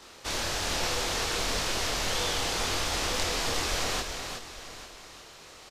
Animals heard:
Blue-headed Vireo, Mourning Dove